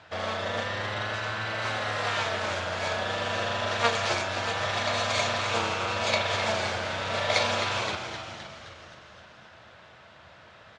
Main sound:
lawn mower